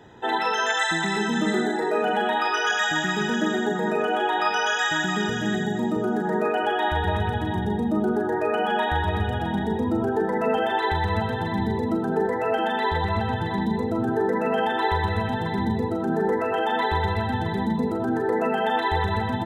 Like an old theatre organ, opening the show.
Made with Nlog PolySynth and B-step sequencer, recorded with Audio HiJack, edited with WavePad, all on a Mac Pro.